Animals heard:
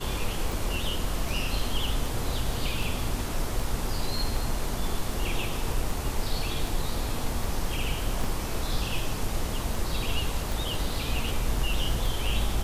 Red-eyed Vireo, Scarlet Tanager